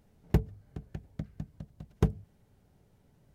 Drumming lightly on the outside of a recycling bin.